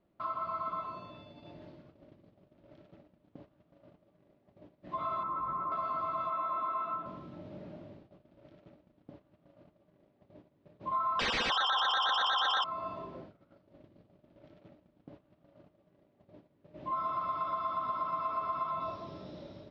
Electronic telephone ring, distant in house
Cordless electronic telephone ringing, distant perspective
call, cordless, electronic, handset, phone, ring, telephone